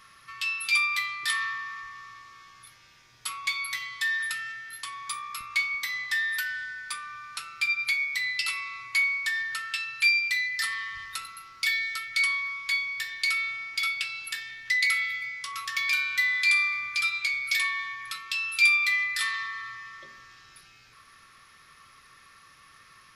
A fairly old plastic Santa head music box that plays jingle bells as his head spins around. This is the long controlled version recorded in the laundry room with the DS-40.